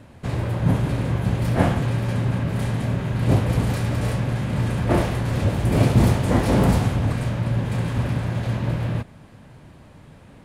suburban train 1
Moscow region suburban train. Old wagon interior.
electric-train, field-recording, passenger, rail, rail-way, railway, train, transport, travel, wagon